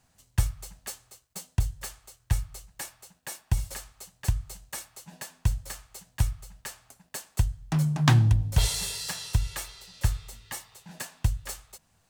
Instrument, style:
drum kit, neworleans